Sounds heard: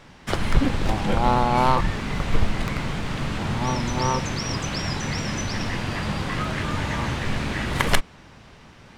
bird, fowl, wild animals, animal, livestock and farm animals and working animals